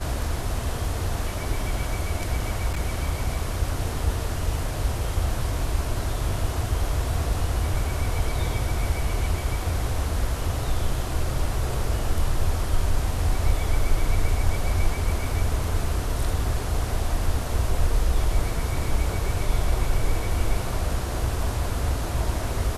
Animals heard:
White-breasted Nuthatch